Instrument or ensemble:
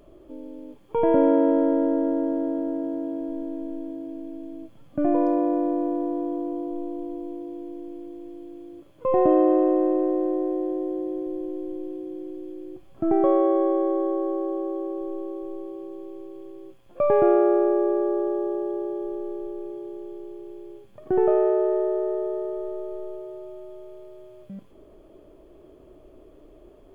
electric guitar